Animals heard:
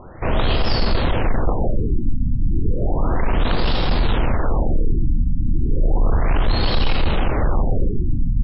Eastern Wood pewee, Ovenbird, Red-eyed Vireo